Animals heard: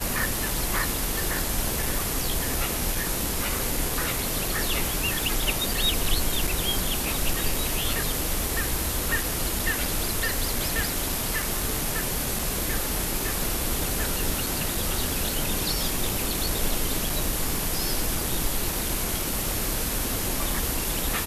Erckel's Francolin, Hawaii Amakihi, House Finch